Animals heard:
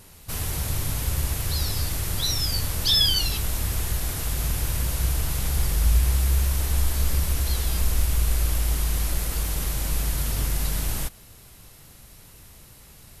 Hawaii Amakihi, Hawaiian Hawk